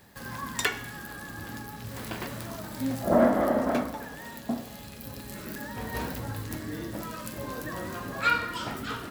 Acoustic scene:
restaurant